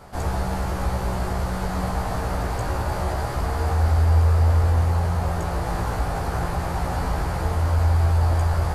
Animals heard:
American Crow